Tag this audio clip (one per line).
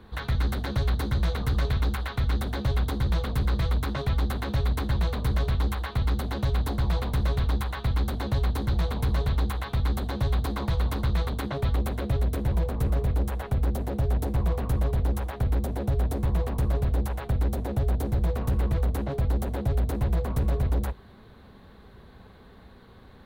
electronic
rave
dance
acid